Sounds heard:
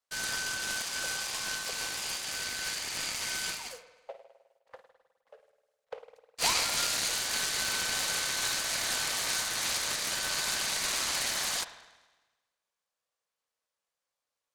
footsteps, vacuum cleaner